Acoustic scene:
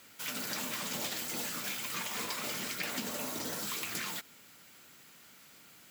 kitchen